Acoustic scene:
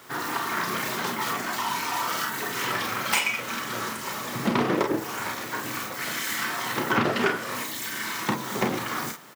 kitchen